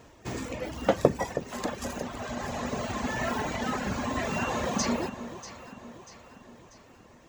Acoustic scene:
crowded indoor